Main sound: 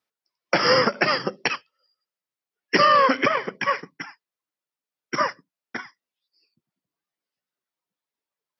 cough